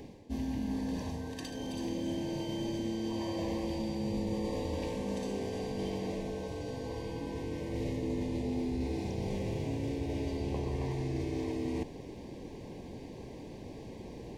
Soundtrack created purely from audio recorded with a contact mic and stones, layered and sometimes slowed down. For Immersive Stories, the Unheard Voice.